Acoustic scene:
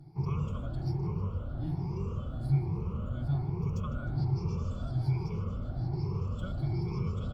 car